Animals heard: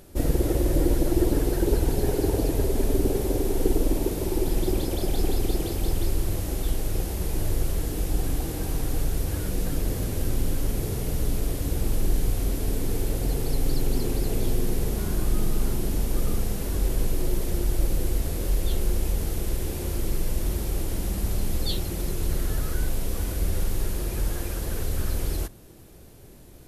Erckel's Francolin, Hawaii Amakihi